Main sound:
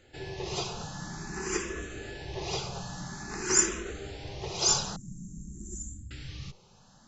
slide rail